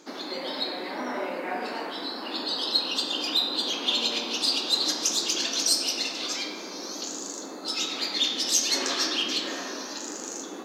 20060312.swallow.patio
patio ambiance with swallow singing in foreground and voices in background / ambiente de un patio con una golondrina cantando y voces detras
birds, city, south-spain, nature, field-recording